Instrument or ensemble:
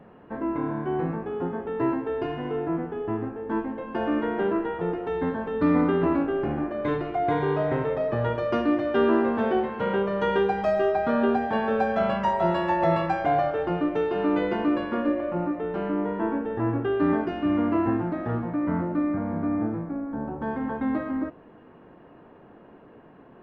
solo piano